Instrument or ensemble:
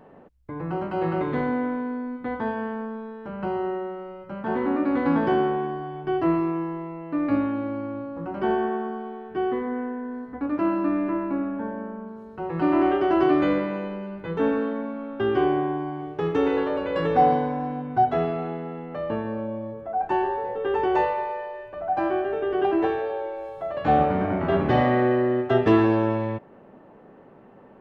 solo piano